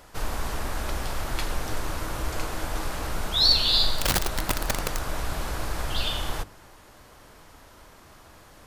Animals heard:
Eastern Phoebe, Red-eyed Vireo